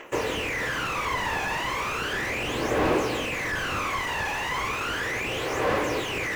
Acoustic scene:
subway